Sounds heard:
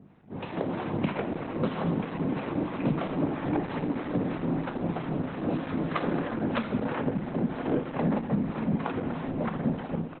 footsteps, wardrobe drawer open close